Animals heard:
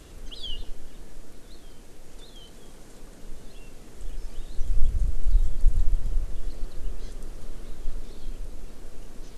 Hawaii Amakihi